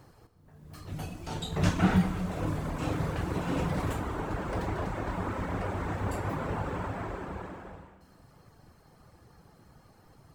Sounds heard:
sliding door, door, domestic sounds and home sounds